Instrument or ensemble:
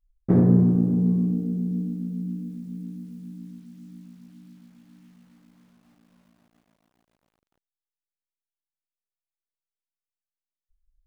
timpani